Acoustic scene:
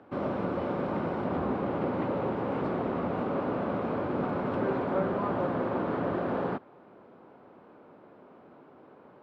subway